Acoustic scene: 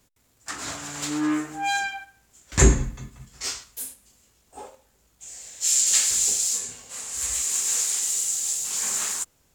restroom